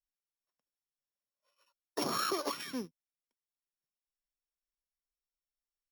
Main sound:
cough